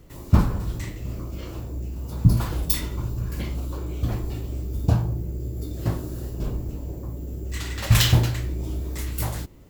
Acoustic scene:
elevator